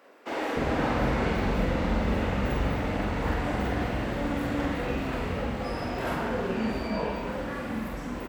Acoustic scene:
subway station